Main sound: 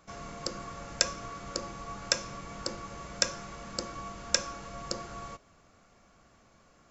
valve